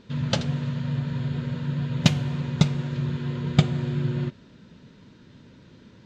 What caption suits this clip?
Full recording or microwave popcorn
butter, kernals, microwave, popcorn